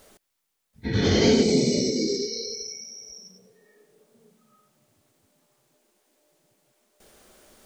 Something big snorting. Made for a werewolf audio drama.